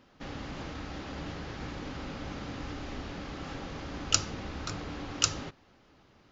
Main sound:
valve